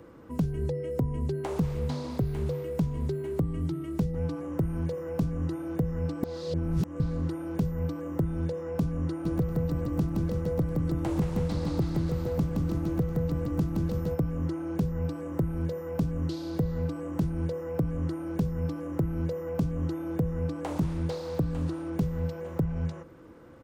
Epic intro guitar -
originalelectronic, music